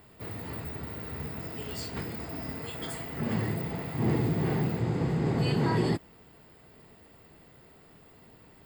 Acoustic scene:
subway